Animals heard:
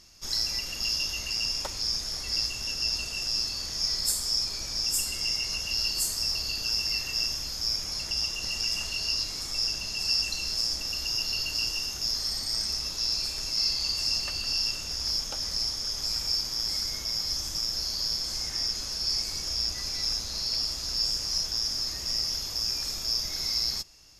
Hauxwell's Thrush